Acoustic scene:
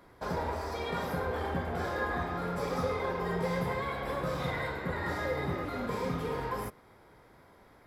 crowded indoor